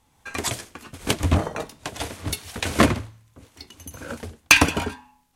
Rummaging in closet
clatter, objects, random, rumble, rummage